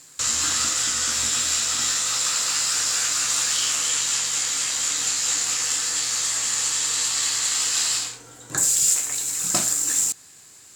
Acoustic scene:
restroom